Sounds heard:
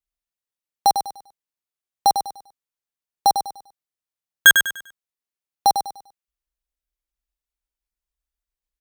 stream, water